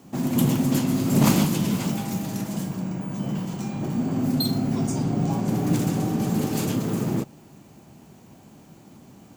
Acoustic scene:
bus